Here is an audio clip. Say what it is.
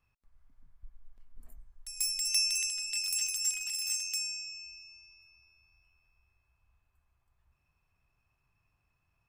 Bell, ringing, ring